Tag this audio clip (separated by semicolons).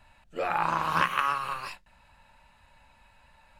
dying; scream; screaming